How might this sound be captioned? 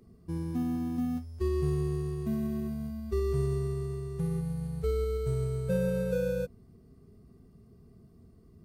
8-bit chord loop